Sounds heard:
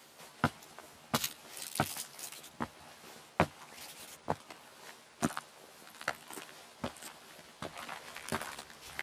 walk and footsteps